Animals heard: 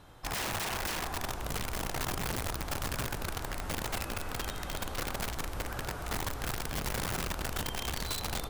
Hermit Thrush, Yellow-bellied Sapsucker